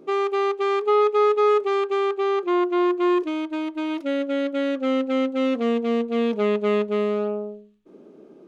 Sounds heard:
wind instrument and woodwind instrument, musical instrument, music